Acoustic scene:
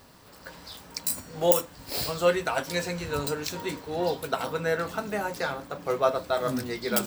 restaurant